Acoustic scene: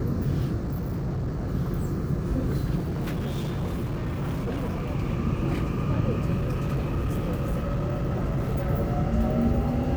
subway